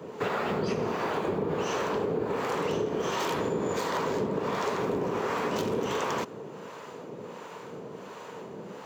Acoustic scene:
park